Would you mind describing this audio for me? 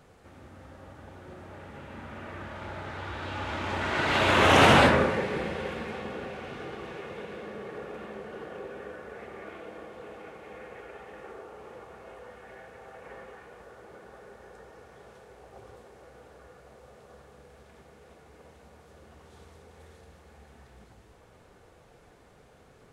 On a country road (from Piana degli Albanesi to Pioppo)
date: 2010, 07th Aug.
time: 07:00 PM
place: SS624 (a country road that links Piana degli Albanesi to Pioppo) near Piana degli Albanesi
description: This sound was recorded just outside Piana Degli Albanesi, in the road that links the country to Pioppo. Stopping the machine I recorded natural sounds of the road (wind, trees and birds) abruptly interrupted by the passage of the machines. This recording has been used in the second part of my work 'Scape # 003', presented as a thesis of the course of Music and New Technologies.